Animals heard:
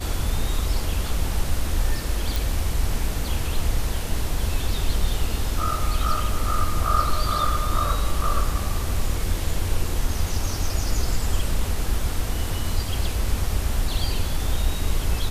Common Raven, Eastern Wood pewee, Northern Parula, Red-eyed Vireo